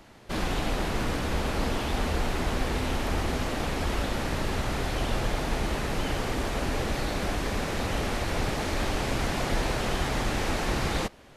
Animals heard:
Red-eyed Vireo